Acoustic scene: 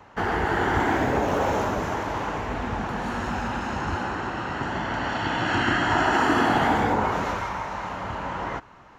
street